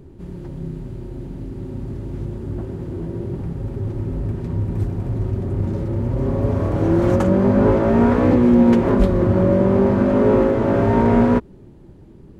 CivicSI.Accelerating.1.B
A casual take (with Camcorder JVC-520)…Trying to get out of traffic...but 44.1hs